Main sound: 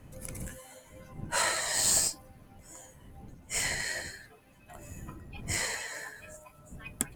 sigh